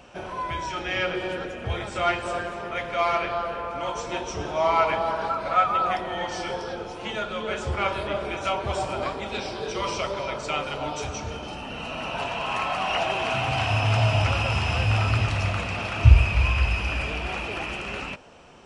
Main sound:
speech